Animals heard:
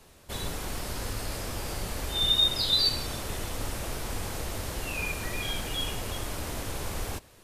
Hermit Thrush